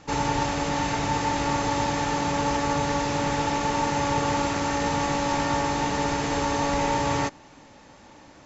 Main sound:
fan